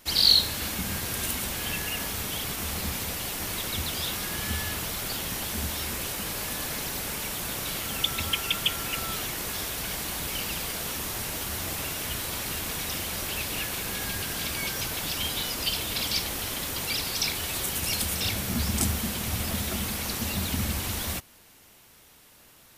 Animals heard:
African Thrush